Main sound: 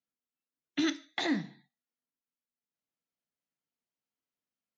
throat clearing